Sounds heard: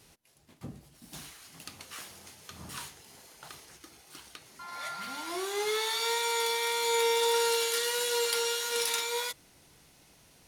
footsteps, vacuum cleaner